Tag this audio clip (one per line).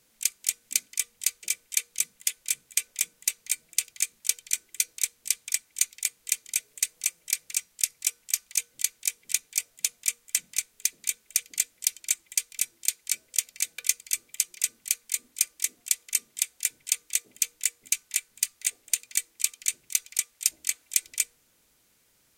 clock
machine
tick-tock
tic-tac
time